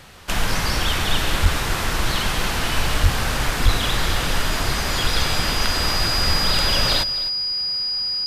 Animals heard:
Ovenbird, Red-eyed Vireo